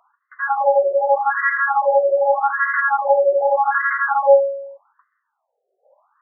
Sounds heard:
bowed string instrument, musical instrument, music